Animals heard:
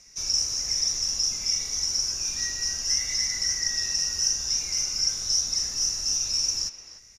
Black-faced Antthrush, Fasciated Antshrike, Hauxwell's Thrush